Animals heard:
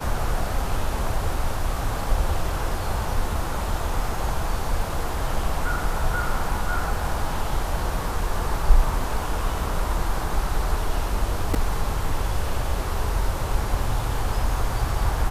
American Crow